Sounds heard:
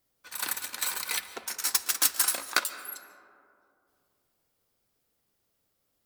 cutlery and silverware, domestic sounds and home sounds